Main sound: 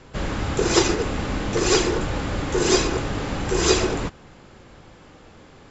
slide rail